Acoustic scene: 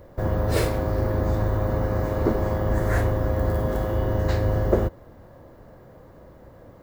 bus